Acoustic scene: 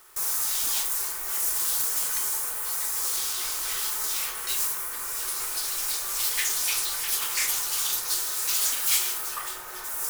restroom